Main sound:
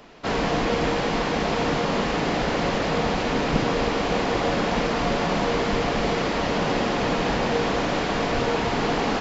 fan